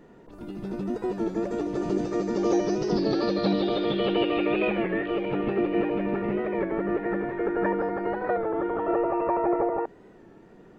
guitar ambient
another loop with my guitar this time without distorsion and more peaceful. Edited with Logic.
guitar, ambient, loop